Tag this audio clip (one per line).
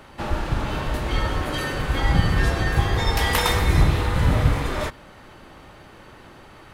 center
warmoesstraat
street
field-recording
afternoon
people
noise
amsterdam
walking
police
dam
stroll